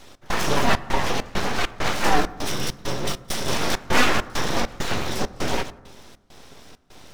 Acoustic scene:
restaurant